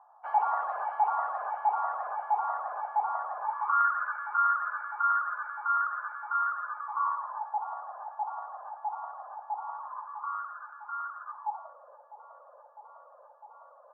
Session Two
Psychedelic (EXPERT MODE)
effect, samples, sound